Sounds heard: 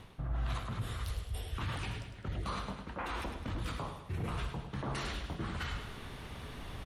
footsteps, wardrobe drawer open close